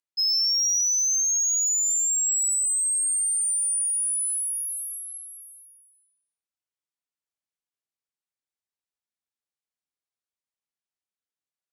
Square sweep (no alias) 1 Hz to 18 kHz
Square waveform. 1 to 18,000 Hz sweep
square, sweep, waveform